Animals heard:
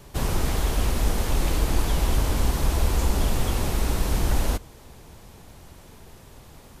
Red-eyed Vireo